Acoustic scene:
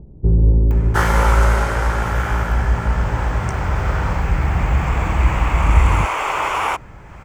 street